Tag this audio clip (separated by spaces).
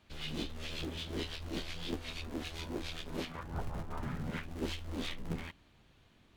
sound-effect future drone pulsing abstract sounddesign electronic panning sfx dark processed static distorted sound-design sci-fi glitchy noise electric digital